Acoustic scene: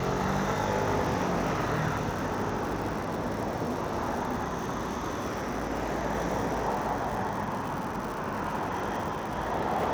street